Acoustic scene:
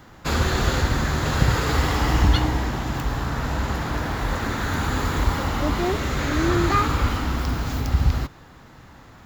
street